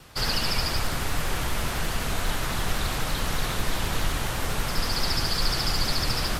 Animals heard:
Dark-eyed Junco, Ovenbird